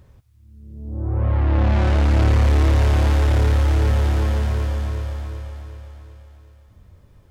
C#Aflat-Pulse1
Pulse made on Roland Juno-60 Synthesizer